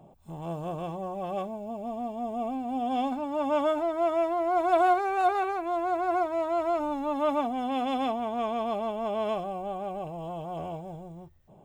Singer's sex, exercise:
male, scales